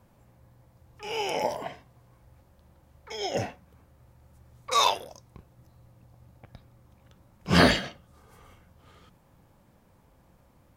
fight moans and grunts
recorded with Sennheiser 416 and h4n
mono
fight, grunts, moans